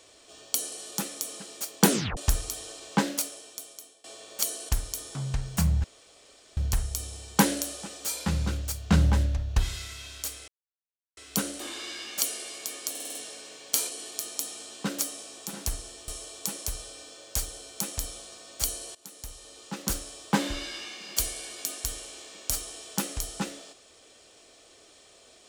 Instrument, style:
drum kit, jazz